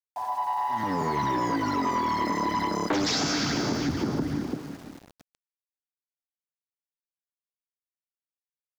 HITS & DRONES 25
broadcasting, Fx, Sound